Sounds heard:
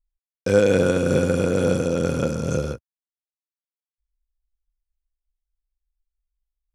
burping and eructation